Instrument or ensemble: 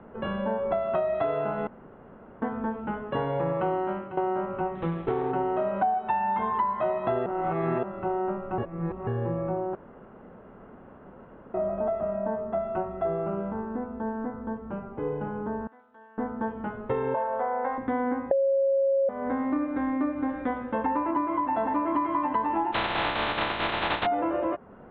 solo piano